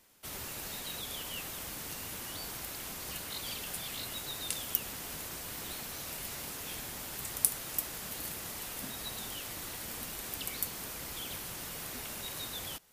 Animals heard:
Red-backed Scrub-Robin